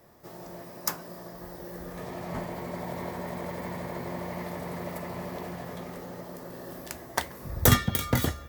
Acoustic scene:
kitchen